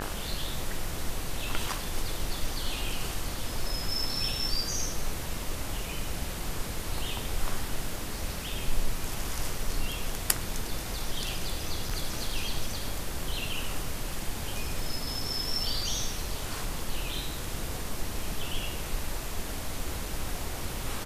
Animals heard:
Black-throated Green Warbler, Ovenbird, Red-eyed Vireo